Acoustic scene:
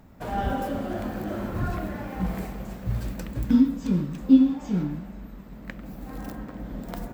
elevator